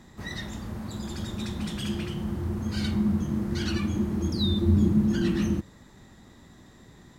Suburbs captured with Zoom h1. You can hear some birds all the way. Theres a dog in one part and theres a plane but you can cut it with a high pass filter.